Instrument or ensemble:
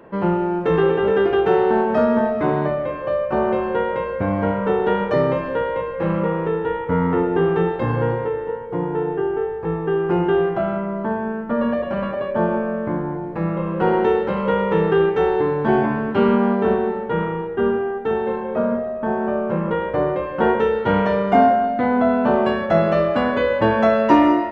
solo piano